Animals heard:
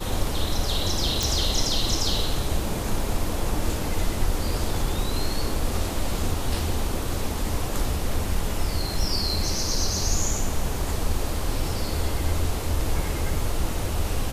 Black-throated Blue Warbler, Eastern Wood pewee, Ovenbird